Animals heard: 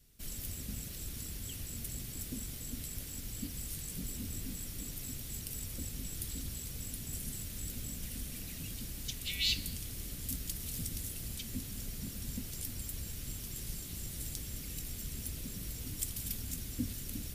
Fork-tailed Drongo